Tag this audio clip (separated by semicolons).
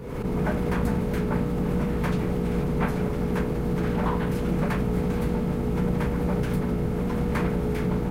dryer; laundry; washer; basement